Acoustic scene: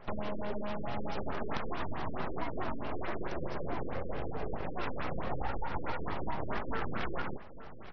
cafe